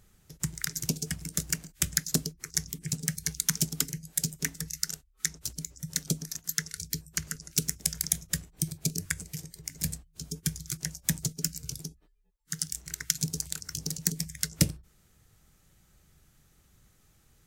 Typing on a iMac keyboard. Recorded with a Zoom H5.